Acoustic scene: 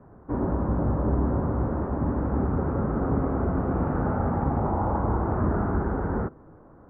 street